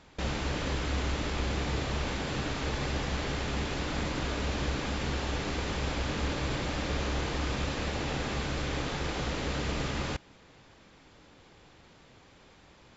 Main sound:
fan